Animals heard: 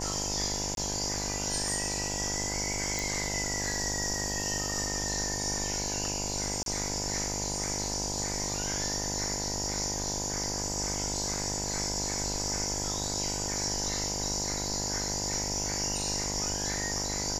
Black-faced Cotinga, Rufous-fronted Antthrush, Yellow-rumped Cacique, unidentified bird